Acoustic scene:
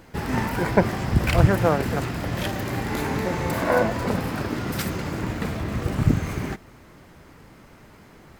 street